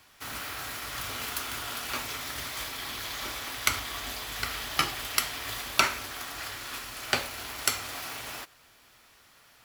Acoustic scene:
kitchen